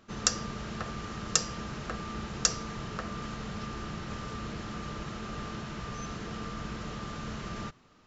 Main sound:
valve